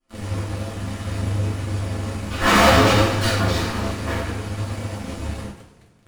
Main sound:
insect buzz